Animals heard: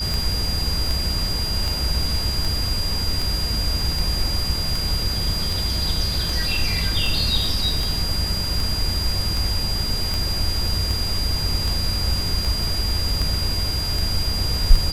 Ovenbird, Swainson's Thrush